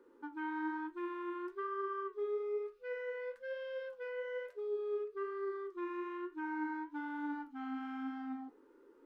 Clarinet - C natural minor
Part of the Good-sounds dataset of monophonic instrumental sounds.
instrument::clarinet
note::C
good-sounds-id::7618
mode::natural minor
good-sounds, minor